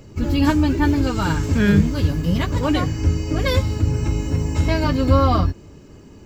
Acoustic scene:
car